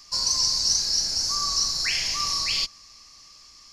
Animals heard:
Golden-green Woodpecker, Screaming Piha